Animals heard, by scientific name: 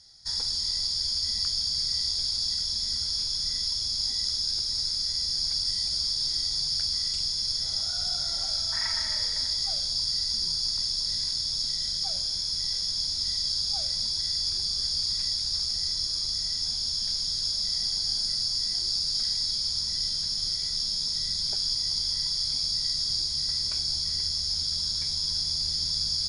Boana albopunctata, Physalaemus cuvieri